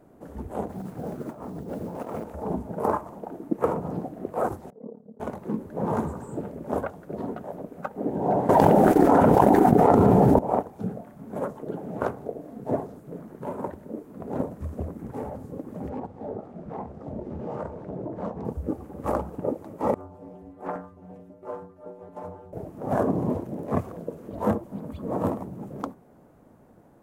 A stereo field-recording of a cow grazing and breathing heavily against the ground.Some vocal children are faint in the background. Rode NT-4 > FEL battery pre-amp > Zoom H2 line-in.